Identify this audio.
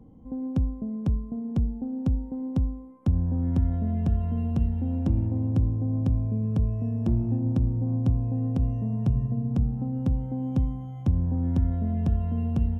A blend of trap drums and ambient music at a 120bpm.
Staccato strings and female vocals join later